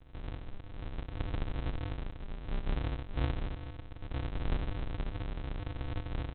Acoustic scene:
crowded indoor